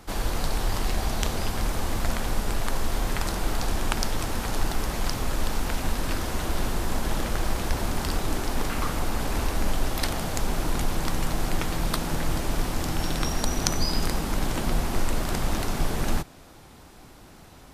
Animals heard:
Black-throated Green Warbler